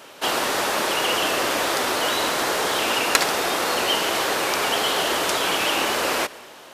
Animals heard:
Red-eyed Vireo